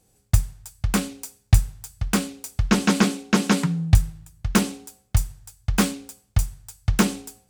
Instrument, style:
drum kit, rock